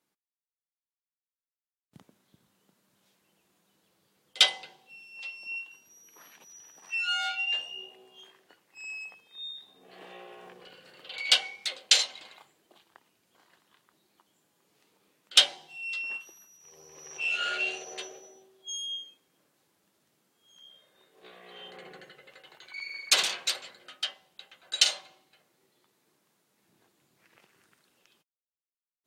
metal gate - rattle handle, swing, clang
A metal gate opening and closing. The handle rattles and the gate creaks as it swings open and then shut. It clangs shut and the handle is returned to its position.
Recorded at Wallington (National Trust property), near Rothbury, Northumberland, UK, on iPhone as video.
metal, rattle, open, swing, garden, close